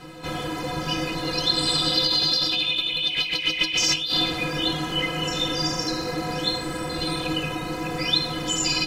Ambiance in a forest in France, Gers.wind in the trees, many birds, distant streams.Recorded A/B with 2 cardioid microphones schoeps cmc6 through SQN4S mixer on a Fostex PD4.